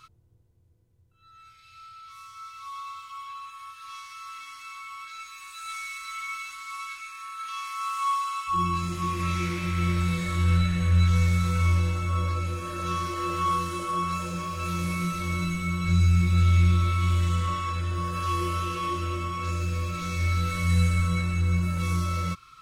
F Lydian drone segue into sea-chantey-ish melody.
ambient, film-score, maritime